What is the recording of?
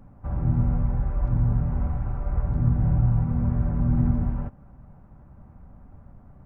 Viral Stabbed Iris
cavernous, drone, atmospheric